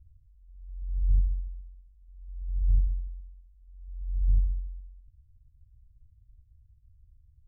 A low bassy throb created using Audacity. I initially used the 'Risset drum' creator. Then randomly altered pitch and speed, increased the bass, then copied and pasted repeats.